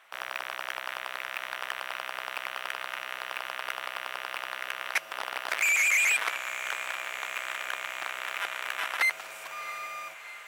Electromagnetic noise of an old personal computer starting up.
Recorded with a Centrance MixerFace R4R and Micbooster Electro Pickup, in April 2022.
boot, device, effect, electric, electromagnetic, electronic, electro-pickup, experiment, field-recording, fx, interference, machine, noise, noises, PC, sound, sounds, soundscape, start-up